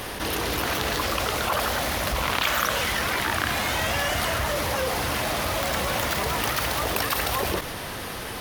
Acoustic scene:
park